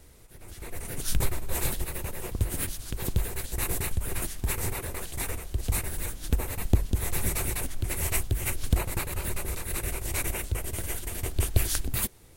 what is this
PENCIL ON PAPER - 1
Sound of pencil on paper. Sound recorded with a ZOOM H4N Pro.
Son d’un crayon de papier sur du papier. Son enregistré avec un ZOOM H4N Pro.
desk, draw, drawing, marker, office, paper, pen, pencil, pencil-on-paper, write, writing